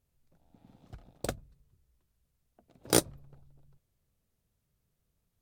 Clip featuring a Mercedes-Benz 190E-16V e-brake (or handbrake) being applied and released. Recorded with a Rode NTG2 about 1" away from the handle. Some handling noise and leather noise from the seat apparent.
e-brake, engine, benz, dyno, vehicle, car, vroom, ebrake, handbrake